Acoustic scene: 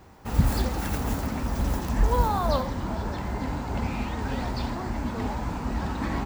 park